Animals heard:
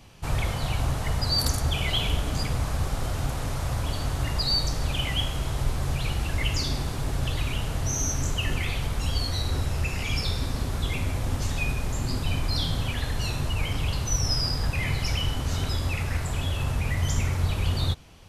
Gray Catbird, Red-eyed Vireo